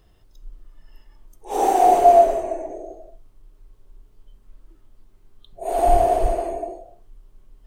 blowing smoke 3
The sound of slowly exhaling smoke or blowing on hot food.
blow, blowing, exhale, exhaling, smoke